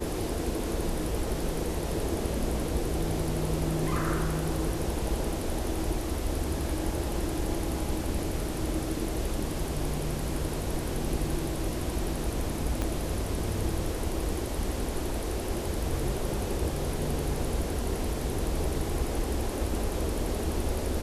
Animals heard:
Red-bellied Woodpecker